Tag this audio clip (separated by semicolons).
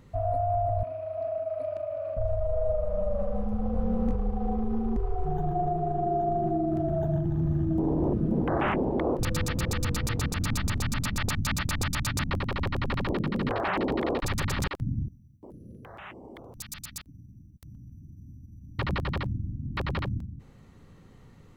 gun; tatatatatat; machine; hammering